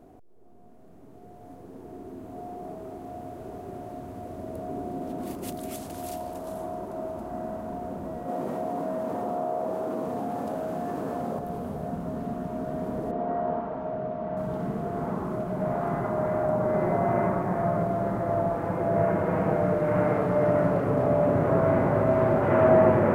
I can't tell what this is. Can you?
Plane on descent passing over
A medium sized airplane wen right over me with my Zoom handy. Couple unwanted noises by my dog on the leash and a car nearby.
airplane, descent, plane, fly-by